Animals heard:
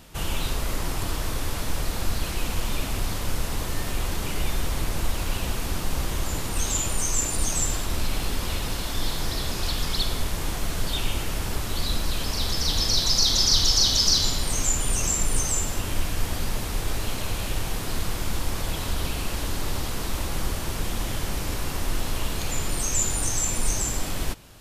Blackburnian Warbler, Ovenbird, Red-eyed Vireo